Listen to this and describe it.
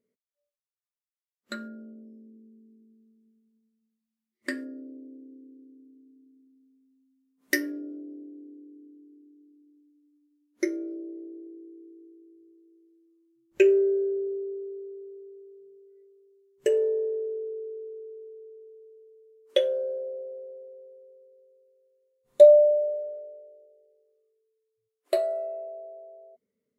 mbira, kalimba, thumb-piano i recorded for a friend. applied noise reduction so some artifacts are audible, but other wise a decent recording. it includes the notes, and some chords and waw waw fx caused by intermittently blocking a hole in the kalimba's resonant body.